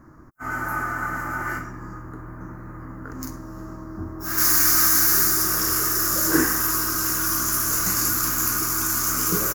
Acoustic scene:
restroom